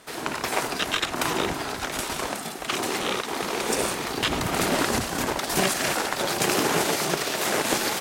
ski fiskeben pulk
This recording is from a day we went out for crosscountry skiing at Gaustablikk, Rjukan, Norway. It was recorded with my camcorder and the built-in mic. You can also hear a pulk at the end of the recording. Weather: nice and sunny about -7 degrees C.
snow, winter